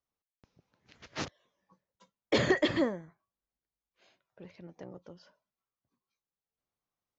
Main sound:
cough